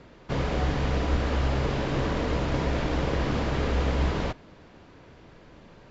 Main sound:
fan